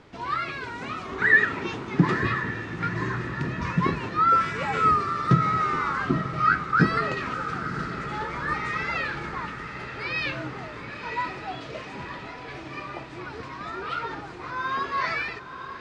KINDERGARTEN TRAFFIC FOOTSTEPS
A kindergarten playground in Jerusalem , Israel , with some traffic and footsteps in BG . Recorded with AT822 mic , FR2LE recorder , and edited with Protools LE .
children, field-recording, hebrew, israel, kindergarten, playground